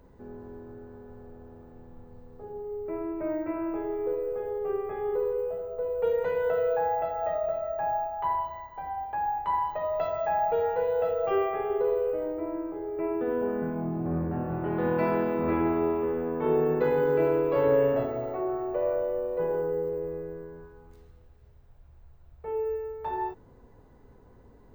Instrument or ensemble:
solo piano